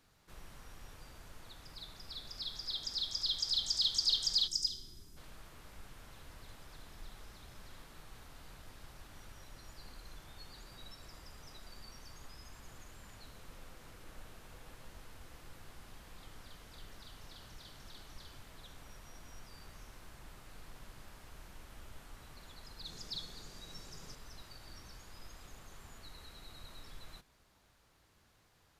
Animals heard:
Black-throated Green Warbler, Ovenbird, Winter Wren